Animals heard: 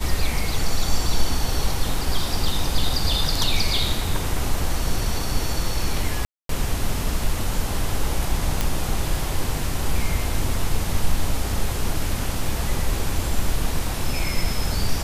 Black-throated Green Warbler, Dark-eyed Junco, Ovenbird, Veery